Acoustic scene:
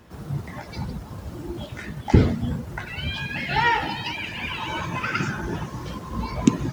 residential area